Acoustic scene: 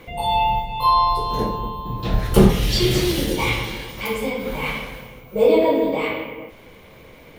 elevator